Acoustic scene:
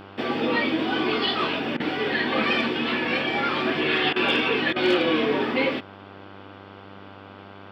park